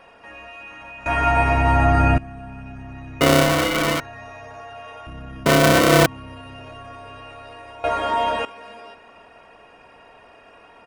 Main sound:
singing